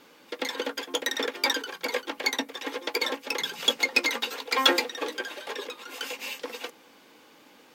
random noises made with a violin, Sennheiser MKH60 + MKH30, Shure FP24 preamp, Sony M-10 recorder. Decoded to mid-side stereo with free Voxengo VST plugin.
bowed, fiddle, noise, percussion, strings, violin